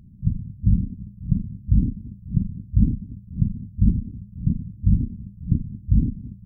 Batida Cardiaca Heart Beat
Obtain with filters, lo fi, distortions and other things that i can't remember.
batida-cardiaca, coracao, heart, heart-beat